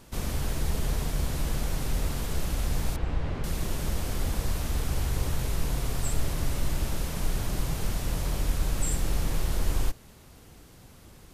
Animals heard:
White-throated Sparrow